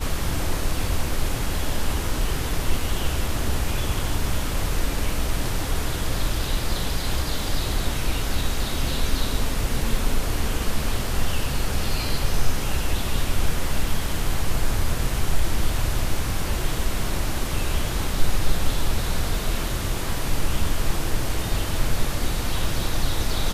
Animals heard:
Black-throated Blue Warbler, Ovenbird